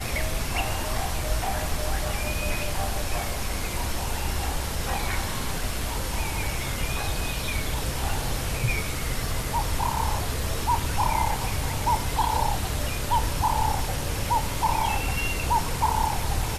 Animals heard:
Blue-naped Mousebird, Ring-necked Dove